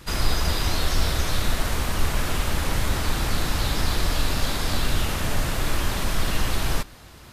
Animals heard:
Black-throated Green Warbler, Ovenbird